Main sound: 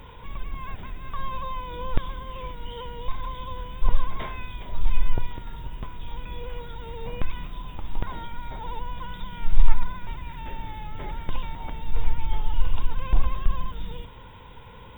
mosquito